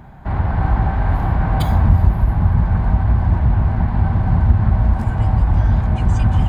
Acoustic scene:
car